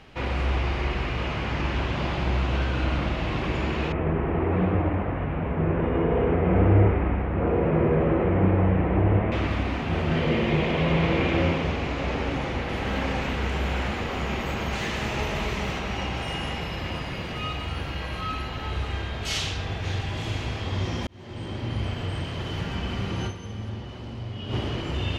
Calle trafico
sonidos de muchos coches y claxons. sounds of several cars and horns
big, Calle, con, fico, grande, hour, rush, street, tr